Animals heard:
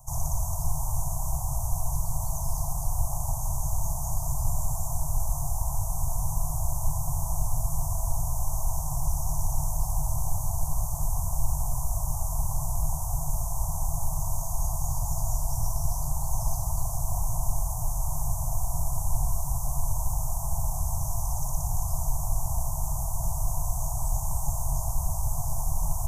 American Robin, Black-throated Blue Warbler, Blackburnian Warbler, Blue Jay, Canada Warbler, Northern Parula, Pine Warbler, Swainson's Thrush